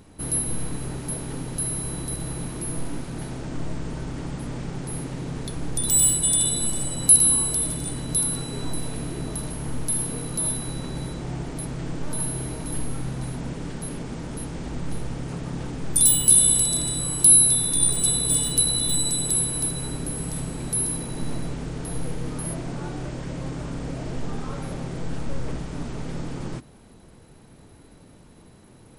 Delicate musical metal wind chimes.